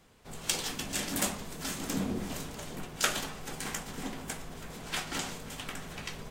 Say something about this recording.
metal file cabinet Opening of the first drawer seach through files closing the first drawer.... Opening of second drawer search through paper and close the metal drawer